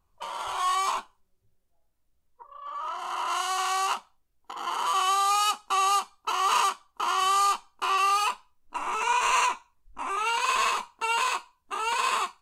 Chicken Wanting 2
A hen demands something
chicken, egg, farm, hen, nest, want